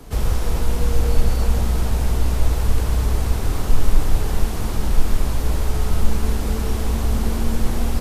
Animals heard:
Black-throated Green Warbler